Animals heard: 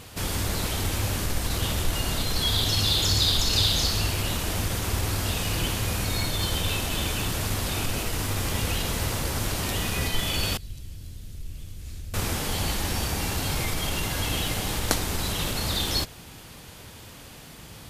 Hermit Thrush, Ovenbird, Red-eyed Vireo